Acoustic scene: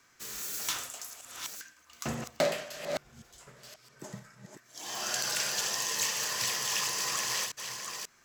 restroom